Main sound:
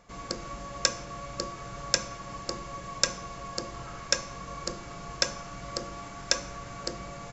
valve